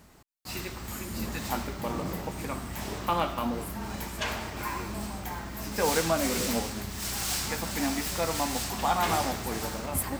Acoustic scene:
restaurant